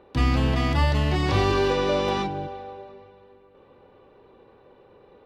Level win
When you complete the level.
The sound is created with Reason 4.0 and m-audio midi controller, recorded with Reason 4.0. It is made in 16 dec. 2014 in Estonia.
victory, game